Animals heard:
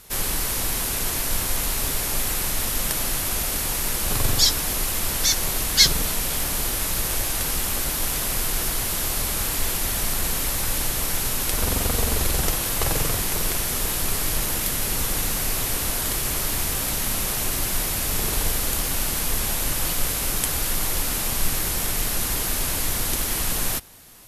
Hawaii Amakihi